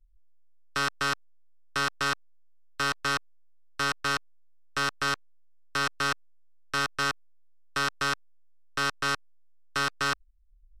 The curve has been draved in Audacity and edited